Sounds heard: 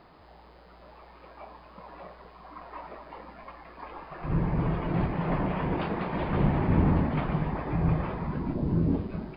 thunder, thunderstorm